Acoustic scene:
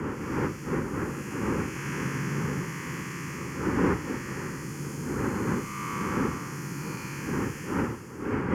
kitchen